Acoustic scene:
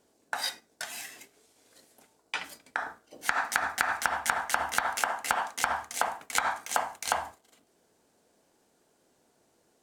kitchen